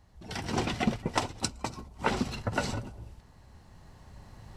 Falling logs 03
Falling logs in a woodshed
Recorded with digital recorder and processed with Audacity